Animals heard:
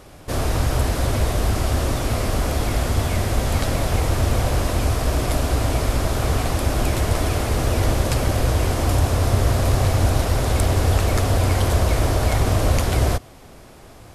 Northern Cardinal